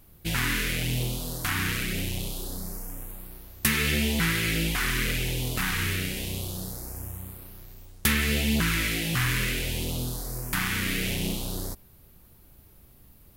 biggish saw synth d a b e 198 bpm-03
biggish saw synth d a b e 198 bpm
loop, dance, wave, saw, techno, electro, club, rave, house, bass, synth, electronic, trance